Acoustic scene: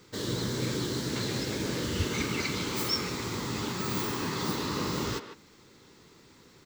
park